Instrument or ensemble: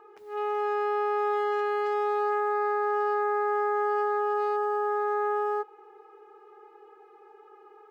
trumpet in c